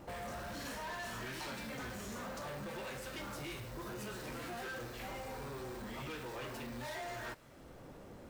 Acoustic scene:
cafe